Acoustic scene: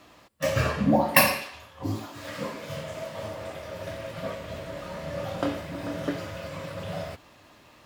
restroom